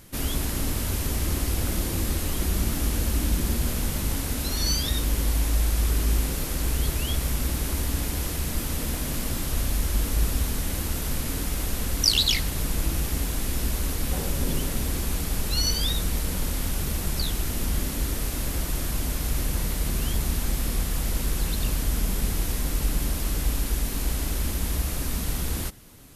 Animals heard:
Eurasian Skylark, Hawaii Amakihi